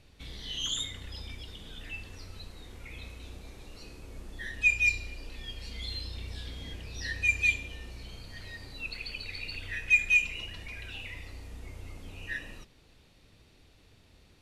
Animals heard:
Apapane, Iiwi, Red-billed Leiothrix